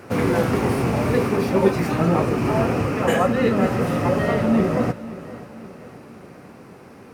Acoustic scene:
subway